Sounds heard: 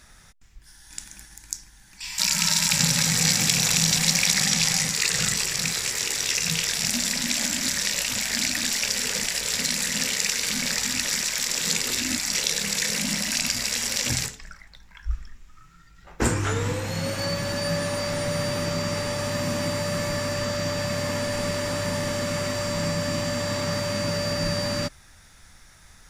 running water, vacuum cleaner